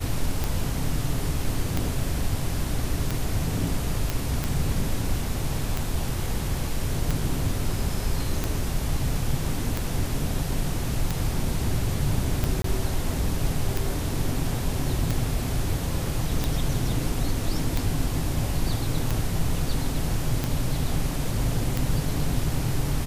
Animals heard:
American Goldfinch, Black-throated Green Warbler